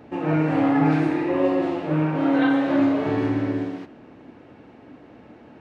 Łódzki Dom Kultury próba chóru 20.09.2018
20.09.2019: corridor in Łódźki Dom Kultury (Cultural Center in Łódź). The rehearsal of the local vocal band.
Cultural-Center, Poland, Polish, singing, song